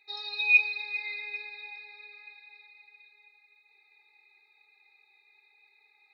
THE REAL VIRUS 10 - RESONANCE - G#4
High resonances with some nice extra frequencies appearing in the higher registers. All done on my Virus TI. Sequencing done within Cubase 5, audio editing within Wavelab 6.
lead, resonance, multisample